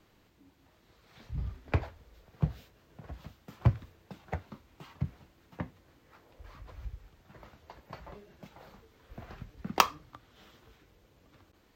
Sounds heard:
footsteps, light switch